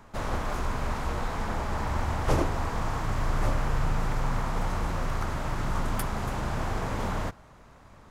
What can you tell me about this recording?
Gas Station Ambience
Atmospheric recording of a gas station in the city
gas-station, urban, cars, beep, gas, station, atmospheric, ambience, city, road